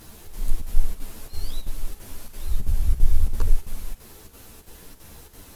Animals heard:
Hawaii Amakihi